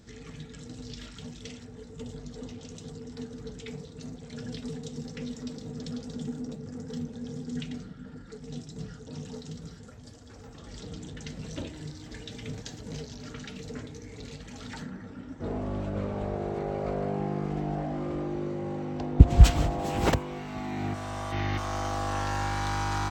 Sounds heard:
coffee machine, running water